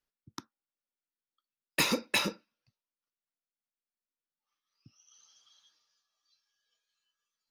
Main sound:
cough